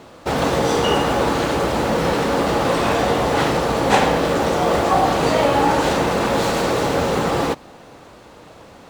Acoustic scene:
restaurant